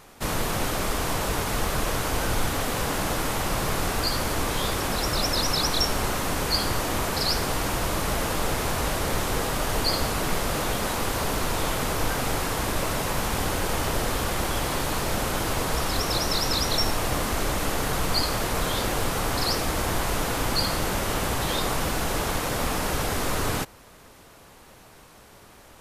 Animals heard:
Dusky Flycatcher, MacGillivray's Warbler